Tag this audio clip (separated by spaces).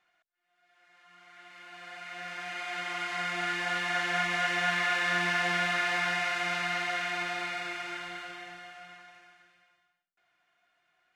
ambient dark dirge pad